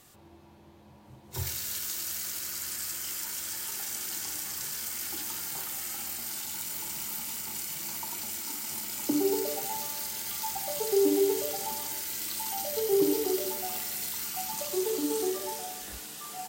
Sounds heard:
phone ringing, running water